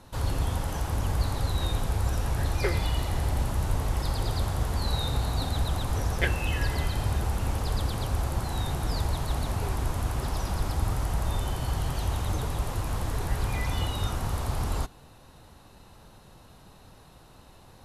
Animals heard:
American Goldfinch, Red-winged Blackbird, Wood Thrush